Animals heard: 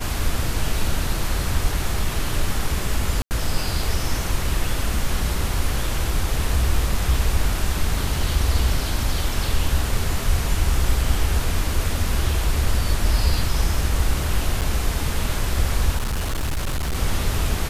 Black-throated Blue Warbler, Blackburnian Warbler, Ovenbird